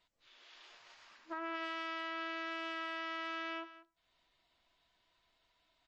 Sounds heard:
trumpet, brass instrument, musical instrument, music